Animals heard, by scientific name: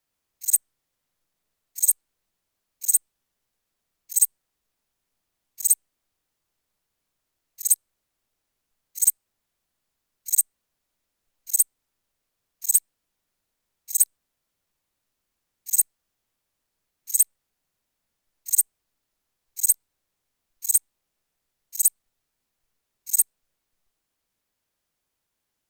Pholidoptera transsylvanica